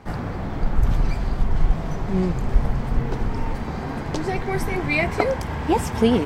GettingFood SammyT's Feb2012
Getting my food, traffic in the background. From a recording I made with my ZoomH2 sitting at an outdoor table at a restaurant called Sammy Ts.
restaurant, female-voices, food-order, traffic